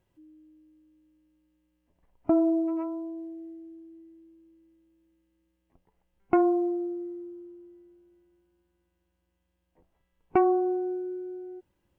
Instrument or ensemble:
electric guitar